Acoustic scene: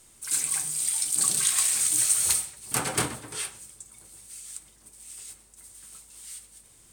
kitchen